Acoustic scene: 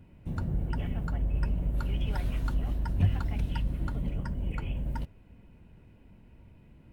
car